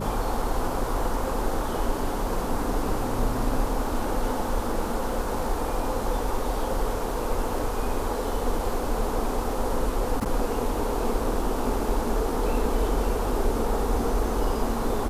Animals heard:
Hermit Thrush